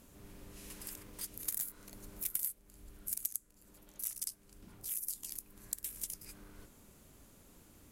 mysound Regenboog Aiman
Sounds from objects that are beloved to the participant pupils at the Regenboog school, Sint-Jans-Molenbeek in Brussels, Belgium. The source of the sounds has to be guessed.
Jans, Brussels, Regenboog, Sint, Molenbeek, mySound, Belgium